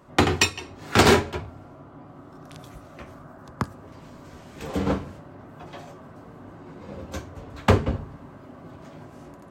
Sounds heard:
cutlery dishes, wardrobe drawer open close